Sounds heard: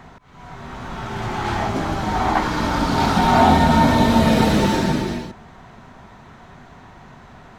train, rail transport, vehicle